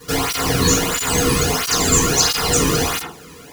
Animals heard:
Hermit Thrush, Orange-crowned Warbler